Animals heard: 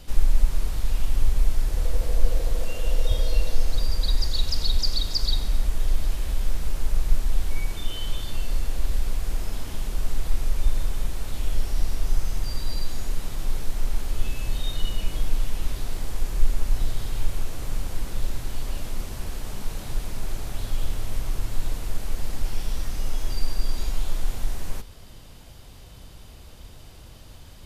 Black-throated Green Warbler, Hermit Thrush, Ovenbird, Red-eyed Vireo